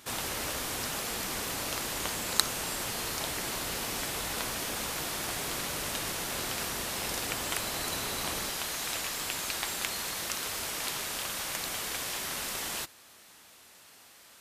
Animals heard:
Black-and-white Warbler, Winter Wren